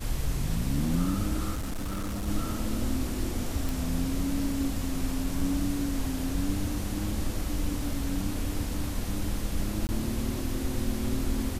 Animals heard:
American Crow